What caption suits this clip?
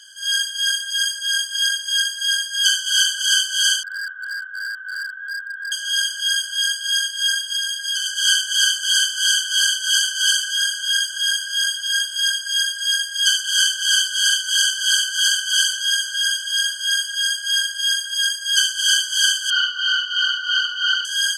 slasher horror
The original user is "memz" and the title they made is "Thriller Score Horror Scene". The only thing I did was rearrange the audio so that it echoes in and out.
If you appreciate the sound, give "memz" the accolades and not me.
eerie, horror, horror-fx, loop, loopable, scary, slasher